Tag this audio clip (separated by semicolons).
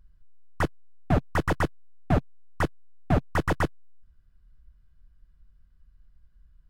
noise-music; synth-drums; loop; rhythm; 120-bpm; noise; NoizDumpster; TheLowerRhythm; VST; percussion; TLR